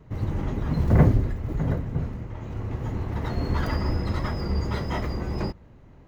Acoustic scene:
bus